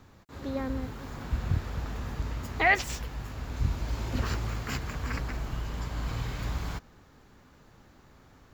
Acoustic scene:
street